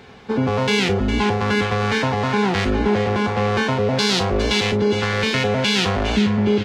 Psychedelic riff made by myself with FL studio 12 as the DAW and Hive as the vsti. Bionic Delay.
Comments is greatly appreciated!